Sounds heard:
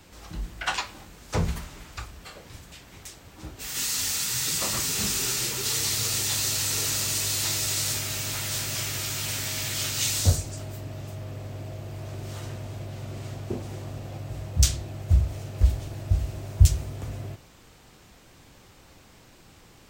door open close, footsteps, running water